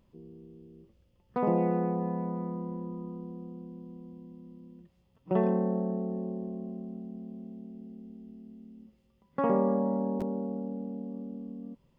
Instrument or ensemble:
electric guitar